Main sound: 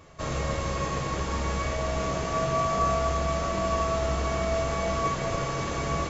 fan